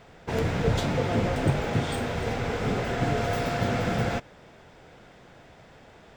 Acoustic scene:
subway